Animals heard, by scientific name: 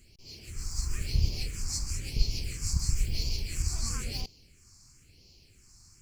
Cicada orni